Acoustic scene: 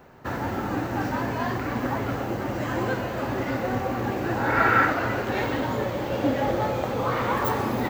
park